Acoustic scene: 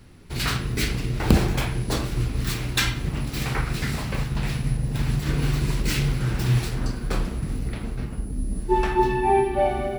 elevator